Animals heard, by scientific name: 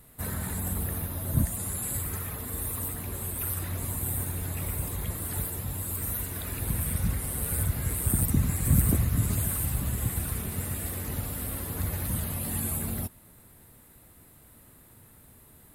Birrima castanea